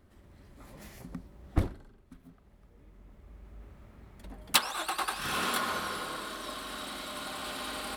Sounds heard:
male speech and man speaking, slam, idling, engine starting, car, speech, human voice, motor vehicle (road), vehicle, door, domestic sounds and home sounds, engine